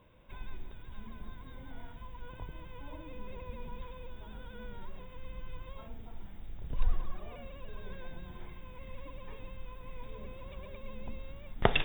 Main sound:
mosquito